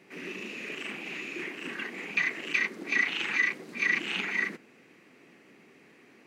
Frogs croacking, some birds in background. PCM-M10 recorder with internal mics. Near San Lorenzo de Calatrava (Ciudad Real, Spain)